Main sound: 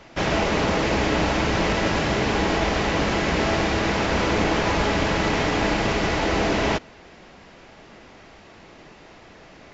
fan